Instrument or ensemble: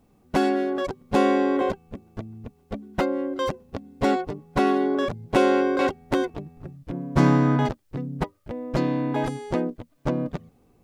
acoustic guitar